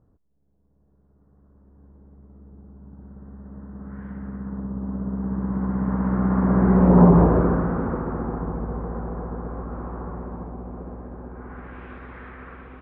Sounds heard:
car passing by, engine, truck, motor vehicle (road), vehicle, car